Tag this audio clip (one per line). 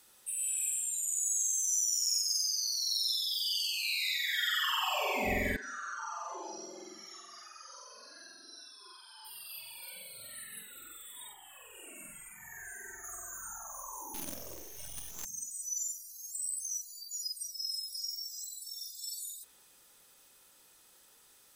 ambiance
ambience
ambient
atmosphere
background
bitmaps-and-waves
image-to-sound
rose-garden
sci-fi
soundscape